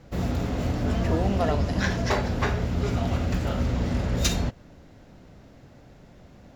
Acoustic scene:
restaurant